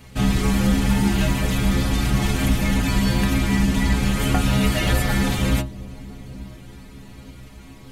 Traffic light for pedestrians. People talking in Japanese. Traffic. Music in the background.
20120807